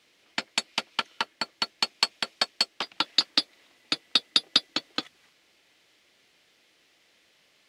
tap hammer small piece of metal gentle hits